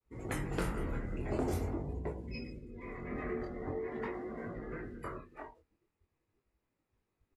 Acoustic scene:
elevator